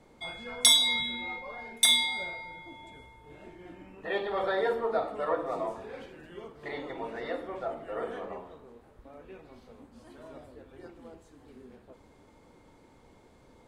Second bell to race #3
Recorded 2012-09-29 12:30 pm.